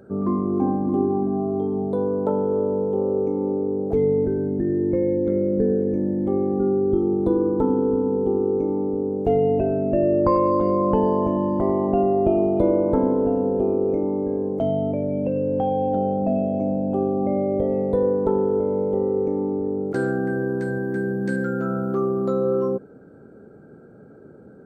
Per Adele
music, nephew, soft